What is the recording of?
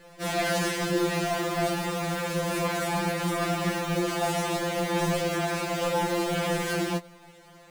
Medellin Metro Walla Calm AmbiX
Walla from a Medellin's metro station in a calm day AmbiX. Recorded with Zoom H3-VR.